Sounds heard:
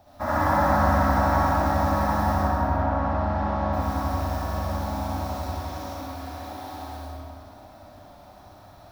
gong, percussion, musical instrument, music